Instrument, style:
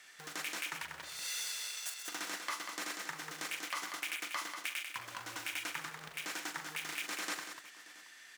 drum kit, soul